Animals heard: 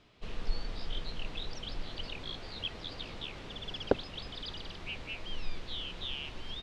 Eurasian Skylark